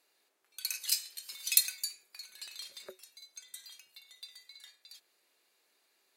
Sound of a ceramic wind chime
ceramic, chime, wind